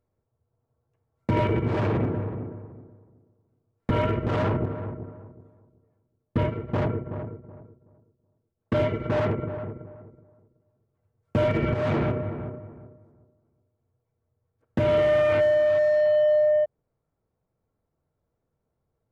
Heavy Steel Pipe 01 Trash2 Around You
The file name itself is labeled with the preset I used.
Original Clip > Trash 2.
scary, sci-fi, metal, steel-pipe, percussion, drop, industrial, clank, hit, smash, clang, metallic, metal-pipe, cinematic, sustained, horror, impact, ringing, resonance, steel, strike, ping, distortion